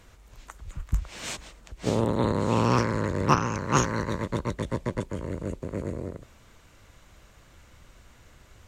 horny cat
A female cat in heat, acting crazy
be-at-in-on-heat, cat, cat-sound, crazy-cat, female-cat, female-cat-in-heat